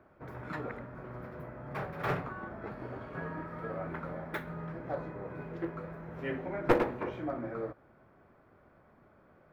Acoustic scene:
cafe